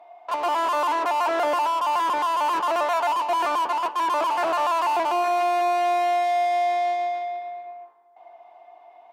Sounds produced tapping with my finger nail on the strings of an electric guitar, with lots of distortion applied. Recording was done with an Edirol UA25 audio interface. This set of samples are tagged 'anger' because you can only produce this furious sound after sending a nearly new microphone by post to someone in France, then learning that the parcel was stolen somewhere, and that you've lost 200 Euros. As it happened to me!
(Ok, I'll write it in Spanish for the sake of Google: Esta serie de sonidos llevan la etiqueta 'ira' porque uno los produce cuando mandas un microfono por correo a Francia, roban el paquete por el camino y te das cuenta de que Correos no indemniza por el robo y has perdido 200 Euros. Como me ha pasado a mi)
guitar, strings